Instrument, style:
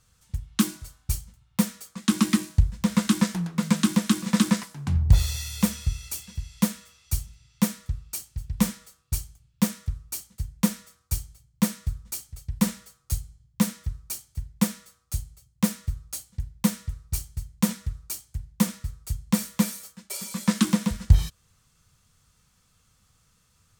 drum kit, rock